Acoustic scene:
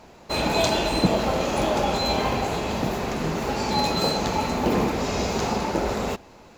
subway station